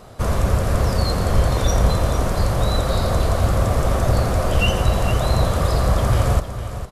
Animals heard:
Common Grackle, Eastern Phoebe